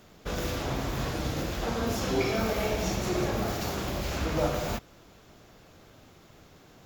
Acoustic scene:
crowded indoor